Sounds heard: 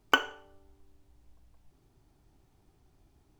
bowed string instrument, musical instrument, music